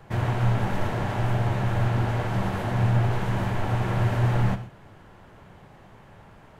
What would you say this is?
Electric machine engine large air-conditioner hum noise
Electric machine, engine, large air conditioning unit, hum, noise, field recording
Recording device: Roland R-26 portable digital recorder.
Microphone: Built-in directional XY stereo microphone.
Edited in: Adobe Audition (adjusted gain slightly, for a good signal level).
Date and location: October 2015, a rather large air conditioning unit in a public parking garage, in Sweden.
air-conditioner, electric-machine, engine, fan, freezer, hum, industrial, machine, mid-frequency, motor, motor-noise, noise, refrigerator, ventilation